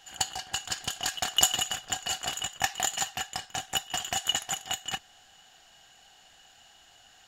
Ice Cubes Glass Shake 03
Ice cubes being shaken in a glass
glass, ice-cubes, restaurant, shake